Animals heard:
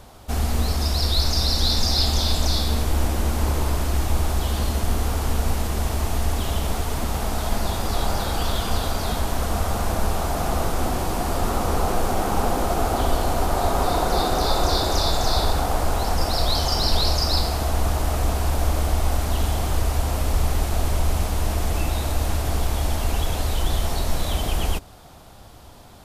Blue-headed Vireo, Common Yellowthroat, Ovenbird, Purple Finch